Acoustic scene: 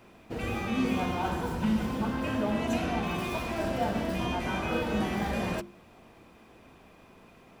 cafe